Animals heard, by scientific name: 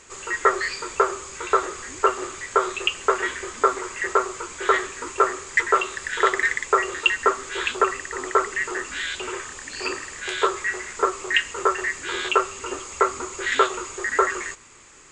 Boana faber, Dendropsophus minutus, Scinax perereca, Sphaenorhynchus surdus